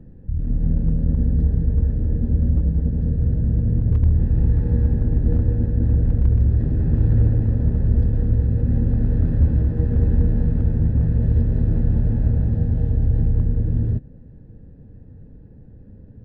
Station Under Soundscape SFX Scary 200731 0025 01
Station Under Soundscape SFX Scary
Recorded Tascam DR-05X
Edited: Adobe + FXs + Mastered
Atmosphere, Cinematic, Dark, Scary, Station